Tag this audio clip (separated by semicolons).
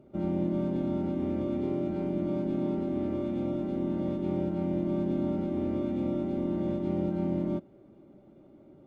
ambient; drone